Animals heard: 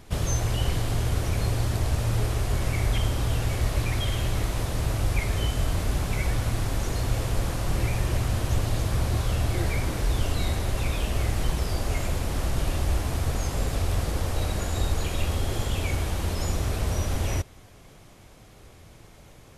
Gray Catbird, Song Sparrow